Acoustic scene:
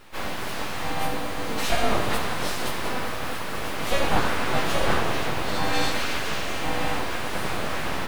subway station